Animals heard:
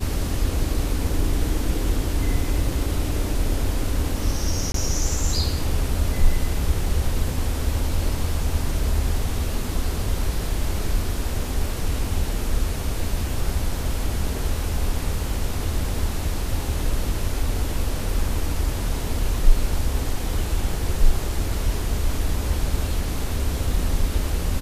Blue Jay, Northern Parula